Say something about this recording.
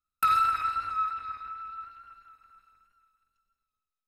SONAR PING PONG E
The ping-pong ball sample was then manipulated and stretched in Melodyne giving a sound not dissimilar to a submarine's SONAR or ASDIC "ping". Final editing and interpolation of some notes was carried out in Cool Edit Pro.
250, asdic, atm, audio, ball, game, manipulated, media, melodic, melodyne, microphone, millennia, note, notes, percussive, ping, pong, preamp, processed, sample, scale, sonar, sport, table, technica, tennis, tuned